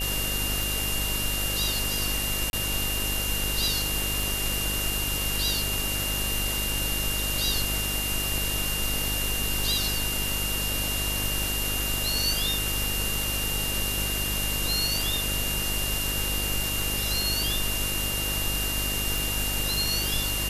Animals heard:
Hawaii Amakihi